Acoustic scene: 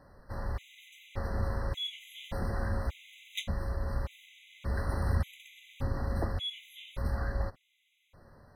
bus